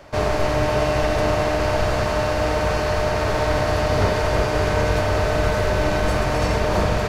garbage collection
the garbage car stops for collecting garbage, goes to the next house and stops again for collecting garbage
can, car, engine, garbage, lorry, truck